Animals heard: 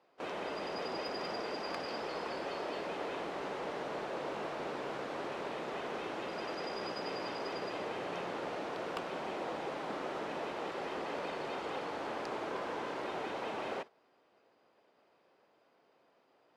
Dark-eyed Junco, Red-breasted Nuthatch, Yellow-rumped Warbler